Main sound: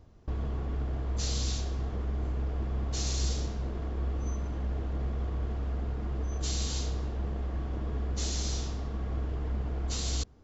fan